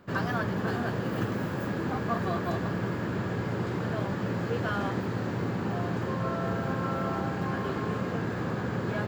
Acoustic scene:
subway